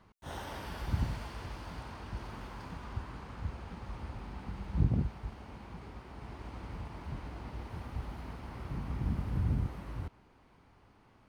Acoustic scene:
street